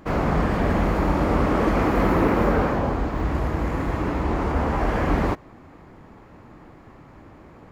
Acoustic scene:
street